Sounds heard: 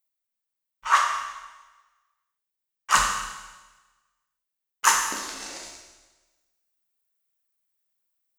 fire